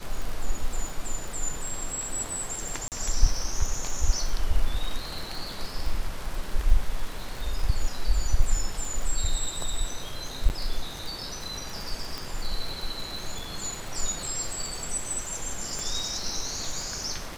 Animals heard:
Black-throated Blue Warbler, Golden-crowned Kinglet, Northern Parula, Olive-sided Flycatcher, Winter Wren